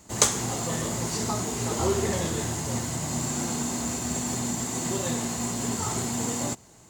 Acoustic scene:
cafe